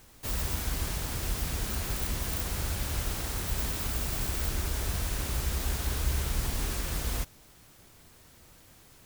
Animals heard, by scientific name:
Modestana ebneri